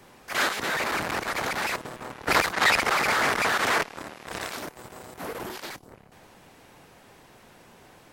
macbook air
macbook, air, coil, mic